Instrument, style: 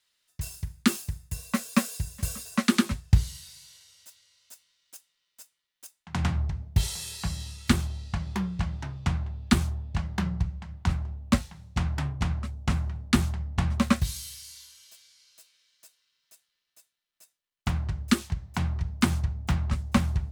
drum kit, pop